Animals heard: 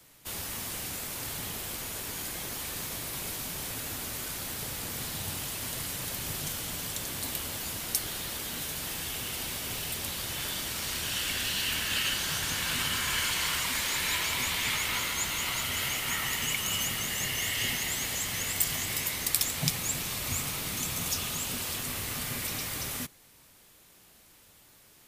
Red-cheeked Cordonbleu